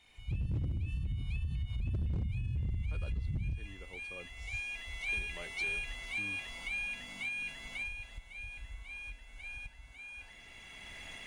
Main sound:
train